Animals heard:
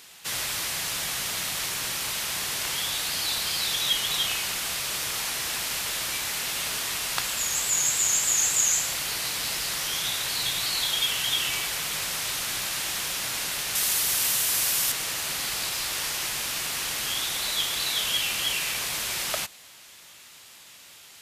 Black-and-white Warbler, Veery